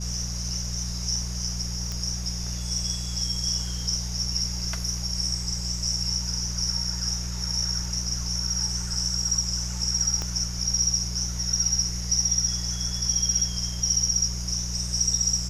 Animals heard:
Amazonian Grosbeak, Black-faced Antthrush, Thrush-like Wren, unidentified bird